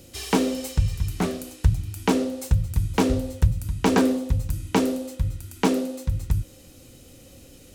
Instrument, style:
drum kit, rock